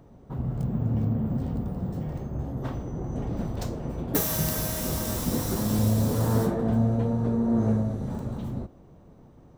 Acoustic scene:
bus